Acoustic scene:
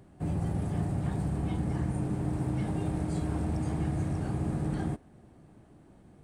bus